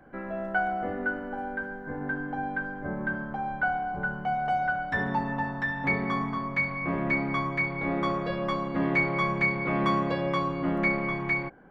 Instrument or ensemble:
solo piano